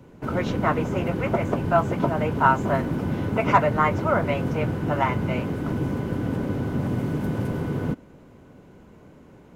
Inflight Landing Warning
Inflight ambiance cabin noise. Hostess warns that the plane is about to land.Recording - Edirol R-09 internal mics. "All passengers and crew should be seated with their seatbelts securely fastened. The cabin lights will remain dimmed for landing..."